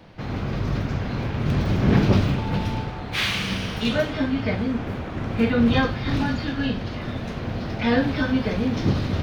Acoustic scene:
bus